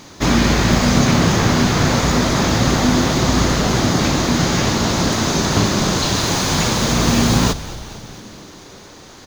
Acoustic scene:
park